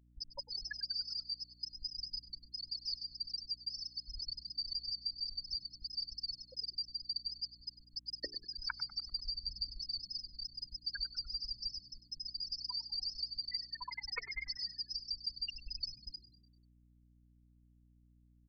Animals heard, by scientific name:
Boana albopunctata